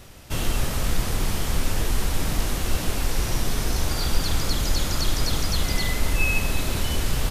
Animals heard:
Black-throated Green Warbler, Hermit Thrush, Ovenbird